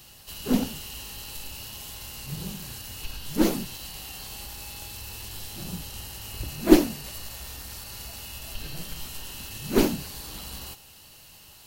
Swooshing noises made by swinging a long wooden dowel. Recorded on a crappy Dell Inspiron 8000 internal mic. Mono, unprocessed.